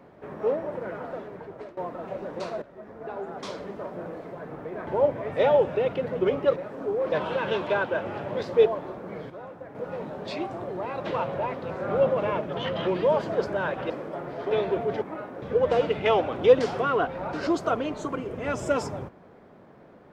TRATADA190127 0772 ambiencia radios
Stadium Field Recording
Stadium, Recording, Field